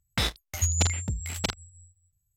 weird 1 break166
Another loop at 166BPM, glitchy, minimal, weird, useless.